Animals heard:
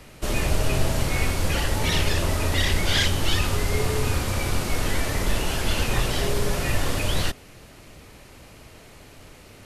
Bronze-winged Parrot